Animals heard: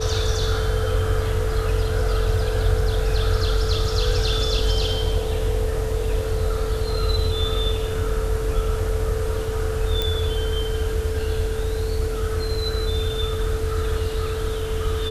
American Crow, Black-capped Chickadee, Ovenbird, Red-eyed Vireo